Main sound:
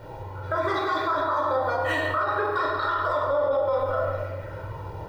laughter